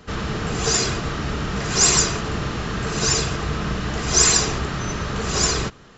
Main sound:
slide rail